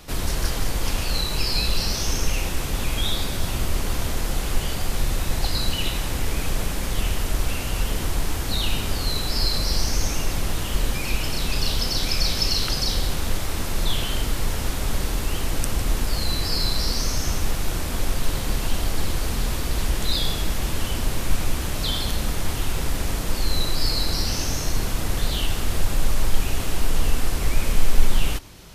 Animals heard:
Black-throated Blue Warbler, Ovenbird, Red-eyed Vireo, Scarlet Tanager